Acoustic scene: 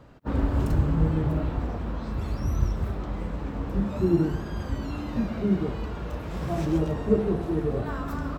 street